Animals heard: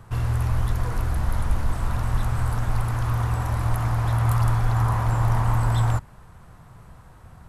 Golden-crowned Kinglet, Red-winged Blackbird, Song Sparrow